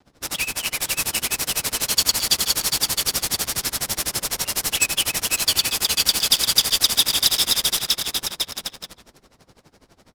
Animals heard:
Common Bulbul, Mariqua Sunbird